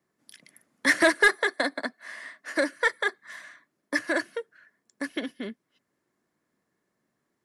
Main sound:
laughter